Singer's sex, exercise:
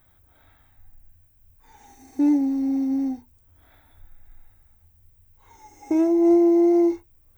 male, long tones